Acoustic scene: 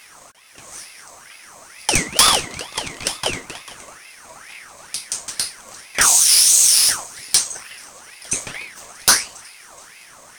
restroom